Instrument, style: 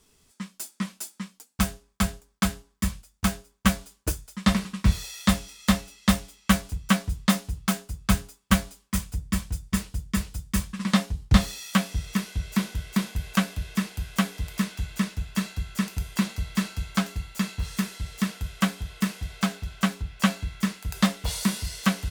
drum kit, soul